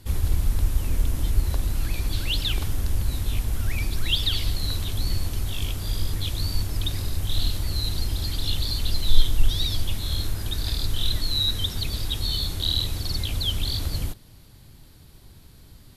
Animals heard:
Eurasian Skylark, Hawaii Amakihi, Hawaii Elepaio